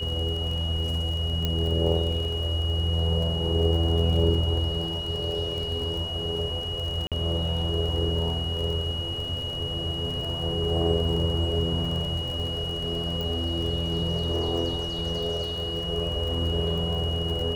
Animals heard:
Common Yellowthroat, Ovenbird, Red-eyed Vireo